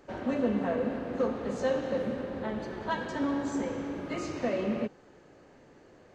Ambience - Train Station - Inside
Inside Liverpool Street Station, London, 3:30pm
ambience, announcement, arrival, arrive, automated, cityscape, depart, departing, departure, england, field-recording, Liverpool, london, london-underground, metro, platform, rail, railway, railway-station, service, station, Street, subway, train, train-station, tube, underground